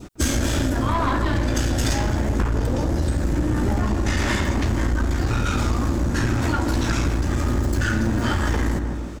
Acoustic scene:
restaurant